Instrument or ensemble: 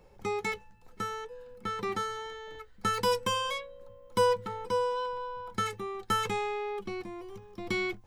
acoustic guitar